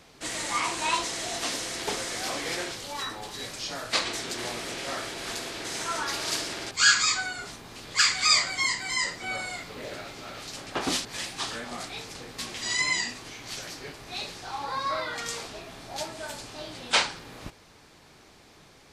Inside the gift shop recorded at Busch Wildlife Sanctuary with Olympus DS-40.
people, nature, field-recording, store